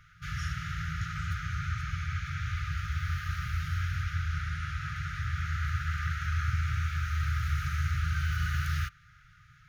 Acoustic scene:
street